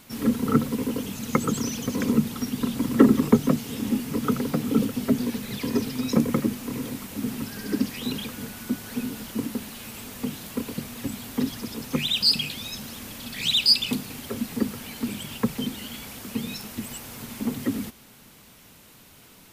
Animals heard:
Gray-backed Camaroptera, Superb Starling